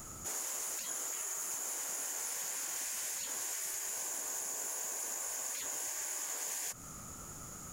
Tokeh on a quiet beach
A very silent (and therefore maximized - turn it down for your purposes again!) recording of a distant Tokeh at Haad Chao Phao beach, Koh Phangan, Thailand recorded with an Olympus LS-11.
beach, gecko, Tokeh